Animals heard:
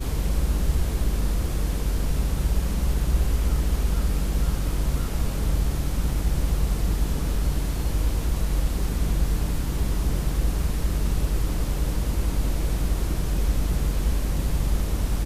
American Crow